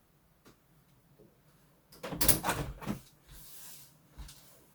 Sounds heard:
footsteps, window open close